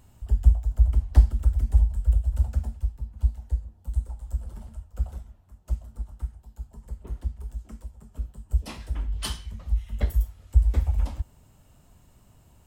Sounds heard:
door open close, footsteps, keyboard typing